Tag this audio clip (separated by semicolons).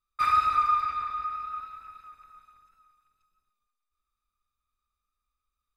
millennia; sport; atm; ball; game; sonar; tennis; audio; percussive; processed; sample; pong; preamp; manipulated; ping; technica; note; notes; melodic; asdic; melodyne; tuned